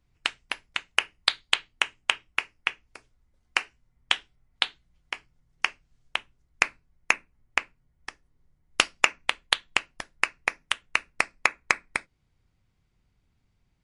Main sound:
clapping